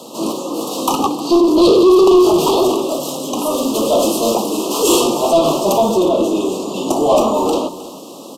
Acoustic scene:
cafe